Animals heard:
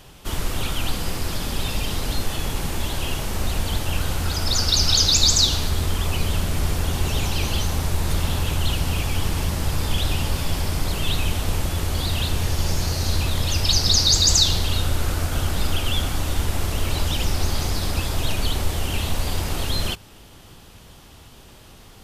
American Crow, Chestnut-sided Warbler, Chipping Sparrow, Eastern Wood pewee, Red-eyed Vireo